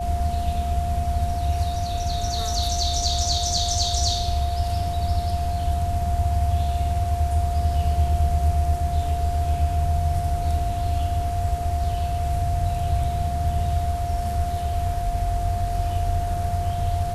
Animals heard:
Common Yellowthroat, Ovenbird